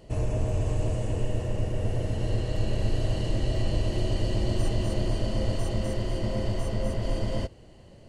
Soundtrack in progress intended for short psychological thriller concerning lack of communication.
Sounds pulled from recordings made in 1985 in home studio, various analog synths and strings. Adjusted and layered for confusion.
Audacity, 2013 Macbook Pro.
bizarre, confusion, dark, dread, dream, dreamlike, evil, fear, horror, huge, jolting, psychedelic, Strange, surprising, time, unearthly, warp, weird